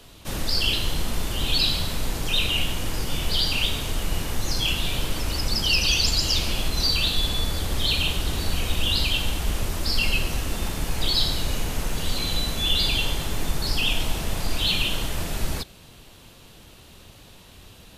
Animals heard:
Black-capped Chickadee, Chestnut-sided Warbler, Red-eyed Vireo